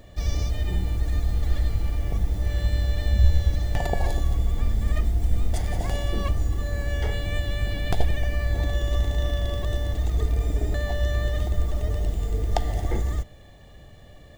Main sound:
mosquito